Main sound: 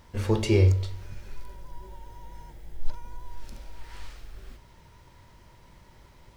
mosquito